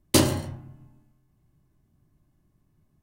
A plastic ruler stuck in piano strings recorded with Tascam DP008.
Une règle en plastique coincée dans les cordes graves du piano captée avec le flamboyant Tascam DP008.
detuned, piano, prepared